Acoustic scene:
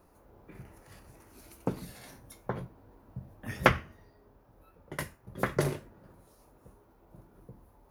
kitchen